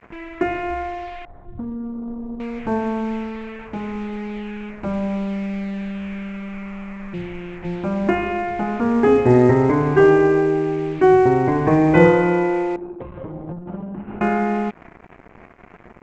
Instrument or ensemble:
solo piano